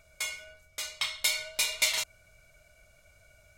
IMPROV PERCS 069 1 BAR 130 BPM
Sources were placed on the studio floor and played with two regular drumsticks. A central AKG C414 in omni config through NPNG preamp was the closest mic but in some cases an Audio Technica contact mic was also used. Two Josephson C617s through Millennia Media preamps captured the room ambience. Sources included water bottles, large vacuum cleaner pipes, a steel speaker stand, food containers and various other objects which were never meant to be used like this. All sources were recorded into Pro Tools through Frontier Design Group converters and large amounts of Beat Detective were employed to make something decent out of my terrible playing. Final processing was carried out in Cool Edit Pro. Recorded by Brady Leduc at Pulsworks Audio Arts.
130-bpm, acoustic, ambient, beat, beats, bottle, break, breakbeat, cleaner, container, dance, drum, drum-loop, drums, fast, food, funky, garbage, groovy, hard, hoover, improvised, industrial, loop, loops, metal, music, perc, percs, percussion